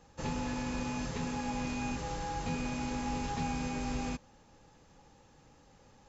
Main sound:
slide rail